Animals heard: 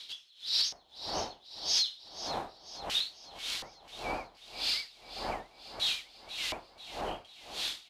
Common Yellowthroat, Eastern Wood pewee, Ovenbird, Pine Warbler, Red-eyed Vireo, Rose-breasted Grosbeak